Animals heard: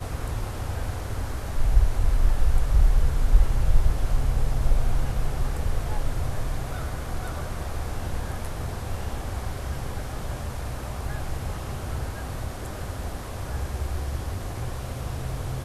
American Crow, Canada Goose